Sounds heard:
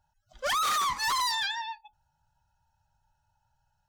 screaming, human voice